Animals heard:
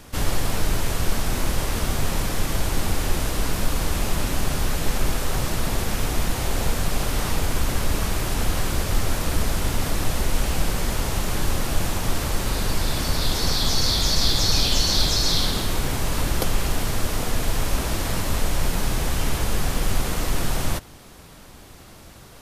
Ovenbird